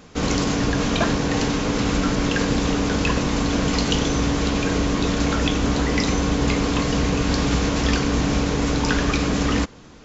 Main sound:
pump